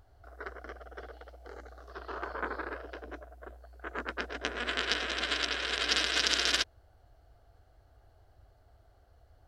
coin twirl 1
Spinning a coin (a quarter) on a wood floor next to a contact mic taped to the floor. Recorded with Cold Gold contact mic into Zoom H4.
coin, contact, floor, metal, spin, twirl, wiggle, wood